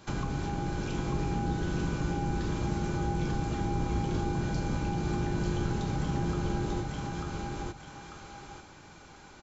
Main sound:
pump